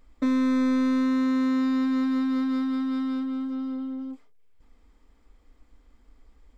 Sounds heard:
wind instrument and woodwind instrument, musical instrument, music